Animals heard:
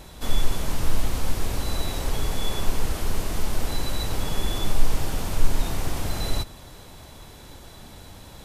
Black-capped Chickadee, Blue-headed Vireo